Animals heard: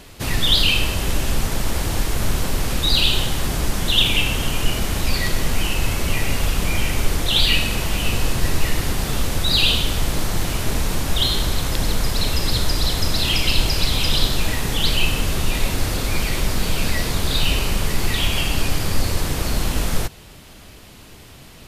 American Robin, Ovenbird, Red-eyed Vireo